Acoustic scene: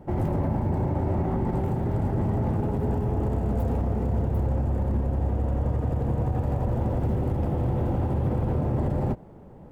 bus